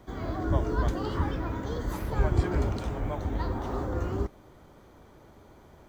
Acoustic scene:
park